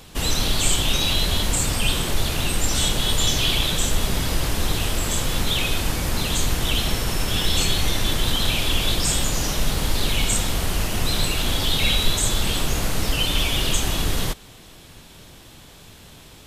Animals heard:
Black-capped Chickadee, Black-throated Green Warbler, Eastern Wood pewee, Red-eyed Vireo, Unknown Mammal